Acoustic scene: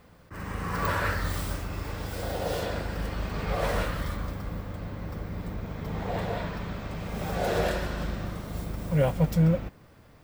car